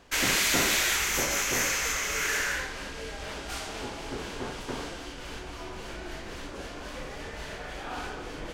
080909 02 grinder metal
grinder over metal hardware